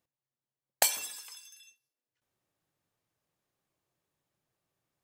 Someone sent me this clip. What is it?
Glass breaking
An empty glass mayonnaise jar being dropped, and breaking. It immediately shattered into a billion peaces (no shards, it basically disintegrated) , giving this sound effect a clean and crisp break.
break, breaking, glass, OWI, sfx, shatter, shattering, sound-effect